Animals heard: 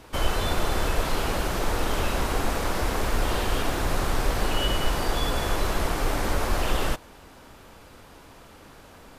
Hermit Thrush, Red-eyed Vireo